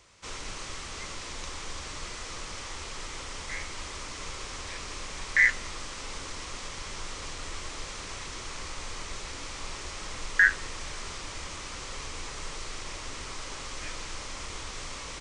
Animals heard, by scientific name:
Boana bischoffi